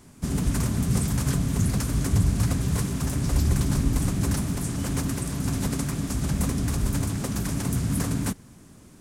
20180421.rain.thunder.26
Rain falling, with thunder. Clippy XLR EM172 Matched Stereo Pair (FEL Communications Ltd) into Sound Devices Mixpre-3. Recorded at Sanlucar de Brrameda (Cadiz province, S Spain)
field-recording, rain, storm, thunderstorm, weather